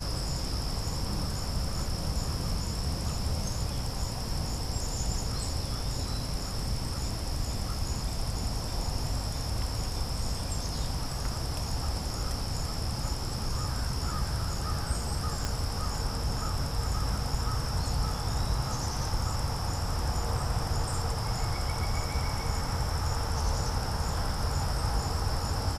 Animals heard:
American Crow, Black-capped Chickadee, Pileated Woodpecker